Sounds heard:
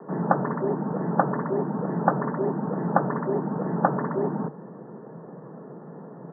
bird, wild animals, animal